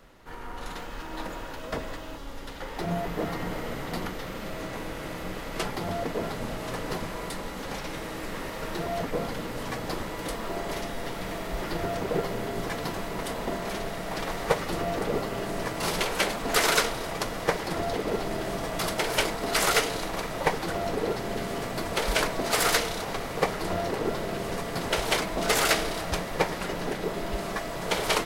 Printer, Distant, A
A raw recording of a MultiXPress X7400GX printer. The recorder was held about 2 metres away from the printer.
An example of how you might credit is by putting this in the description/credits:
The sound was recorded using a "H1 Zoom V2 recorder" on 22nd September 2016.